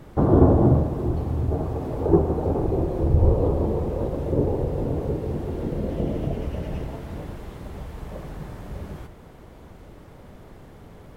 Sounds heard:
thunder, thunderstorm